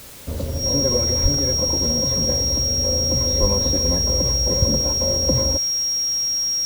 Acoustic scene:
car